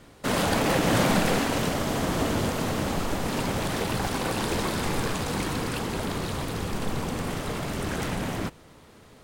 Close up recording of waves rolling into rocky beach. I was moving with the water a little as it rolled in and out to get detailed sounds of water, pebbles, etc. Recorded at Montana de Oro state park in California, USA. Very quick fade in and out, otherwise raw recording, no processing of any kind.